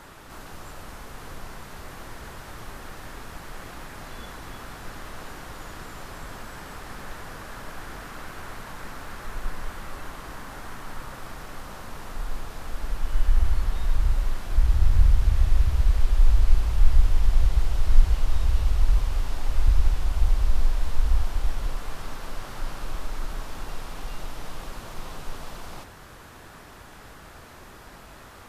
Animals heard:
Golden-crowned Kinglet, Hermit Thrush